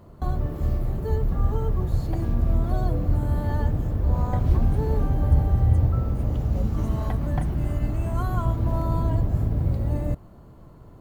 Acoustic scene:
car